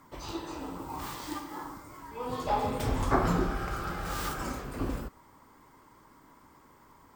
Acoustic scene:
elevator